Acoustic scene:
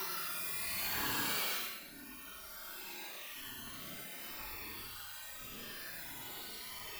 kitchen